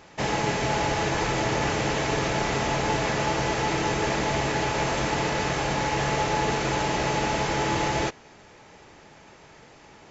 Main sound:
fan